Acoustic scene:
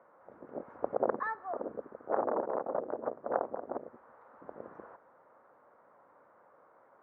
residential area